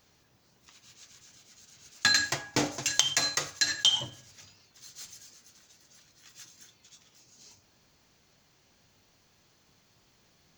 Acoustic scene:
kitchen